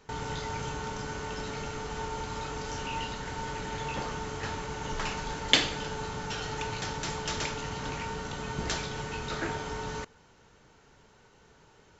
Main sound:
pump